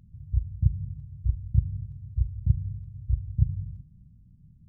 Heartbeat sfx w/ reverb
Modified heartbeat created in Ableton Live with an ambient reverb.
heart, heart-beat